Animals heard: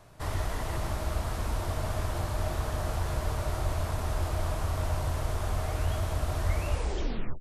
Northern Cardinal